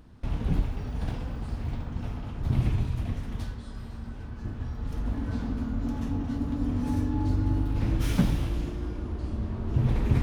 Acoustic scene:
bus